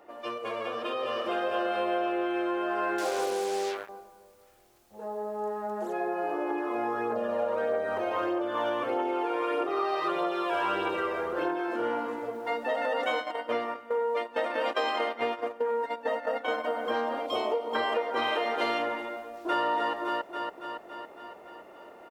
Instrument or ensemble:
wind octet